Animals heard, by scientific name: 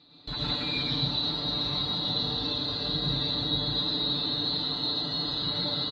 Cyclochila australasiae